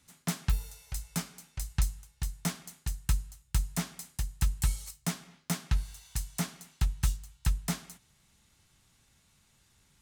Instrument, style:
drum kit, rock